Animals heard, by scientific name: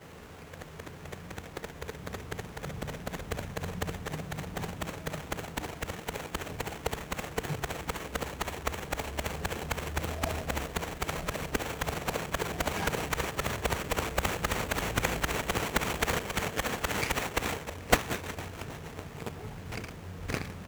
Gomphocerippus rufus